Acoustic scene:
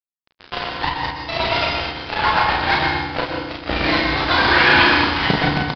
park